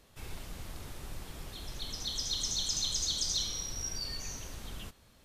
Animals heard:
Black-throated Green Warbler, Ovenbird, Red-eyed Vireo, Wood Thrush